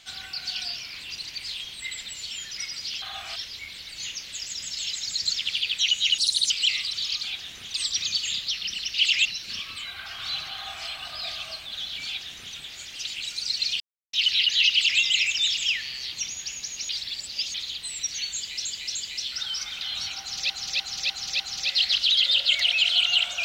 Early morning chorus, lots of bird species in foreground + distant rooster, turkey, and dogs. Recorded in the surroundings of Bernabe House (Carcabuey, S Spain), a naturally reverberant place because of a neighbouring cliff. Sennheiser ME66+MKH30 into Shure FP24, into iRiver H320. Decoded to MS stereo with Voxengo free VST plugin.
ambiance, birds, field-recording, nature